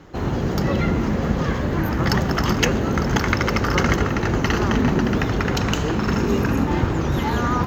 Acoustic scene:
park